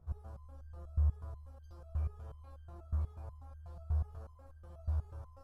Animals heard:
American Robin, Red-winged Blackbird